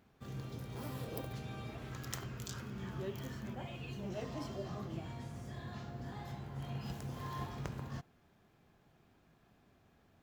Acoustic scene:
cafe